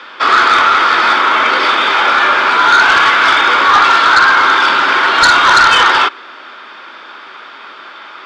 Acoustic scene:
residential area